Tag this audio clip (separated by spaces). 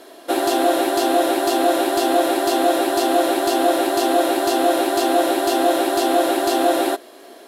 delay cut color ccmixter shifting cc